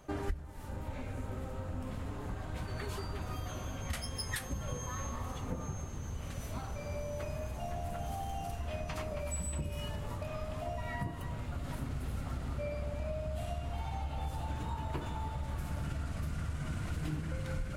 Train leaves Purwokerto Station. The station's announcement tone, a rendition of "Di Tepinya Sungai Serayu" can be heard. Recorded from the train with a Zoom H4N.
indonesia, purwokerto